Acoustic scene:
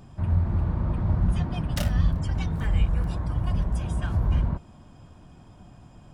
car